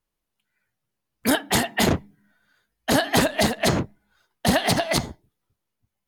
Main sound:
cough